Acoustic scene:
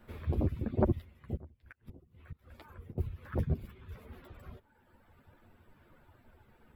residential area